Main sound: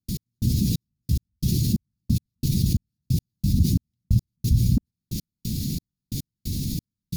sigh